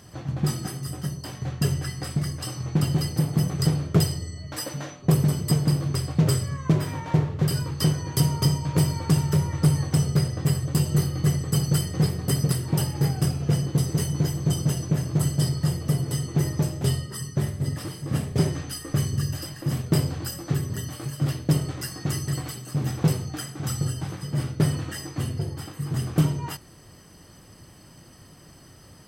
Holy In Paylem village (North Goa, India)
Celebrating Holi in the village Palyem (North Goa, India). Men came to pass with the drums through the village . All dance and rejoice the arrival of spring. Recorded on the Zoom H2.